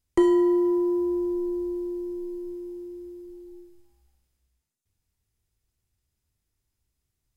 gamelan jawa indonesia demung
demung, gamelan, indonesia, jawa